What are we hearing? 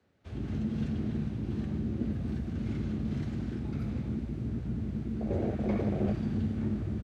INDUSTRY CONSTRUCTION SITE 01
Construction site activity.